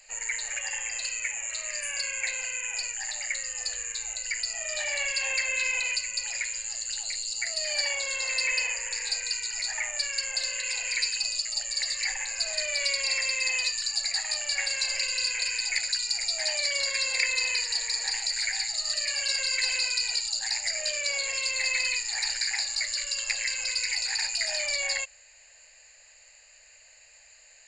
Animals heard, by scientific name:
Dendropsophus nanus, Elachistocleis matogrosso, Leptodactylus podicipinus, Physalaemus albonotatus, Physalaemus cuvieri, Pithecopus azureus